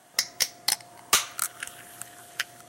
Opening a pop can, recorded with mini-disc.